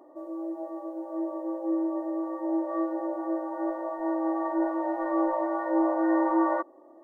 Clang Cinematic Reversed With Deep Kick (2)
Compressed version of Clang Cinematic Reversed With Deep Kick , echo on the kick.
transition, climactic, cinematic